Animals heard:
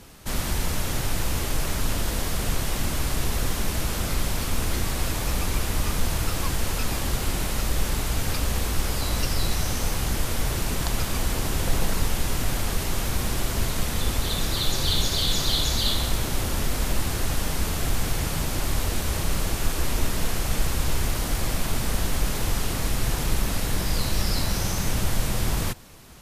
Black-throated Blue Warbler, Ovenbird